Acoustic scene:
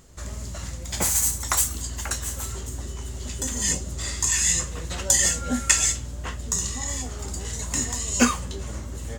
restaurant